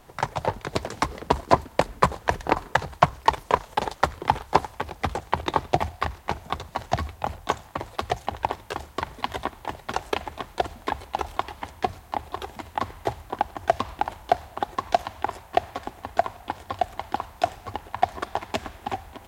Hevoset ohi, kaviot / Two horses passing by walking on asphalt, hooves clattering
Kaksi hevosta käyden ohi asfaltilla, kavioiden kopsetta.
Paikka/Place: Suomi / Finland / Kitee, Sarvisaari
Aika/Date: 12.07.1982
Clatter, Steps, Tehosteet